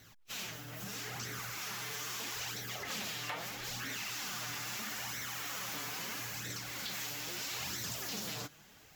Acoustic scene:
restroom